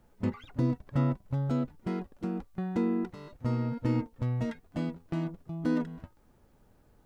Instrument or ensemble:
acoustic guitar